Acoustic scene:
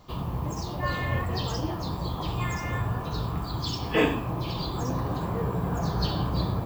residential area